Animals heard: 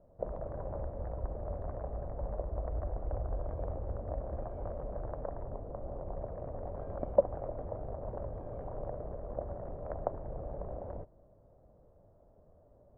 Blue Jay, Wood Thrush